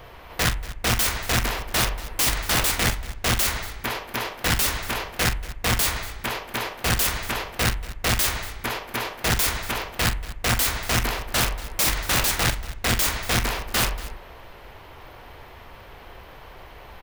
The Aggressives Loop 1 Bpm 100 - Nova Sound
1, 100, Aggressive, Aggressives, Bpm, Drum, Loop, Nova, Sound, The